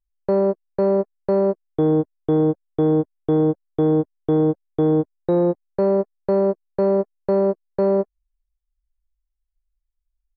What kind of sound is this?
Retro Music 01b
Made with beepbox!
synth, Retro